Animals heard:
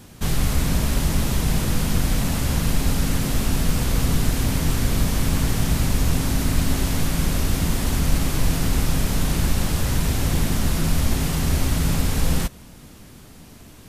Mourning Dove